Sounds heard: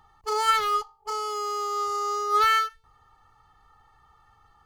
harmonica, musical instrument, music